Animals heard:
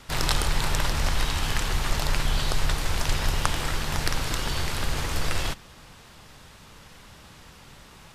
Red-eyed Vireo